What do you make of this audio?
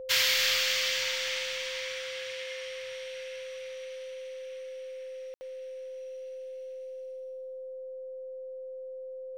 CymbalLong FromCoinsSplatReverbedPlusAboxCym
This was for a dare, not expected to be useful (see Dare-48 in the forums). The recorded sound here was a handful of coins -- carefully reverberated and enveloped. The mixed sound was a cymbal sound I created in Analog Box 2. A lot of editing was done in Cool Edit Pro. Recording was done with Zoom H4n.